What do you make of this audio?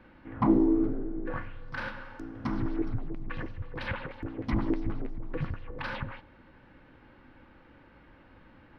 filtered machine rhythm of loop
filter, loop, sweep